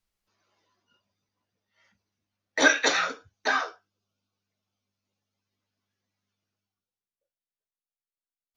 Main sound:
cough